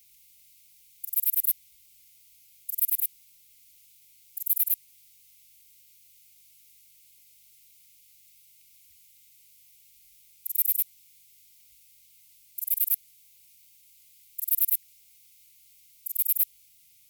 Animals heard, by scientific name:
Ephippiger diurnus